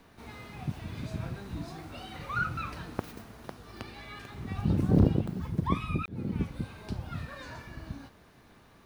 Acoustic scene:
park